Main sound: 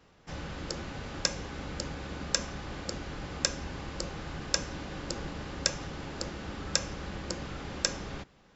valve